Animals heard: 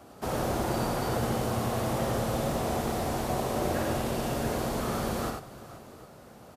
American Crow, Black-throated Green Warbler, Red-winged Blackbird